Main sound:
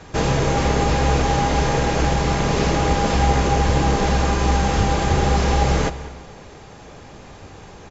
fan